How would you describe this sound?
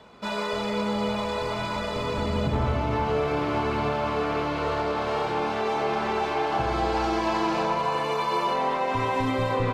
Orchestal music game
song composed by me for casual game "chile vs aliens"
composed "reason 5", Orchestal refill (Sonic refills)